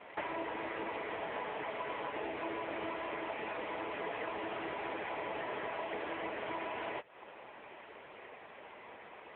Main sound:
fan